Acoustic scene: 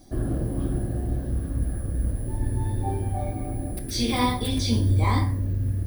elevator